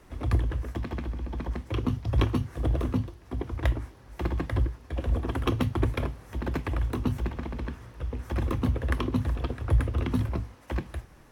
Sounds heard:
keyboard typing